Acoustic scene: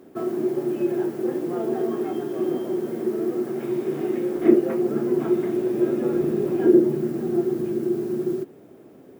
subway